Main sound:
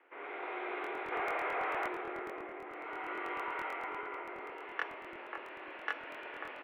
valve